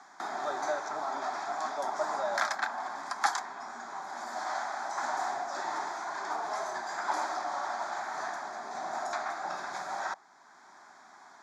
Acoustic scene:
restaurant